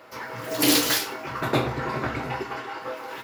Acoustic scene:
restroom